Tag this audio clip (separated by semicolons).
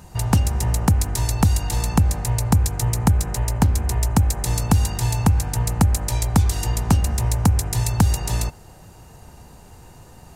dance; runway-beat; high-fashion; loop; runway; fashion-beat; fashion; elegant; future; beat